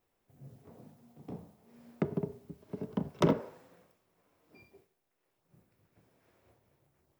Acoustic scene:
elevator